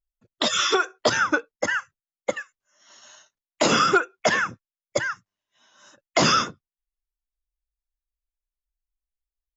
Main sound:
cough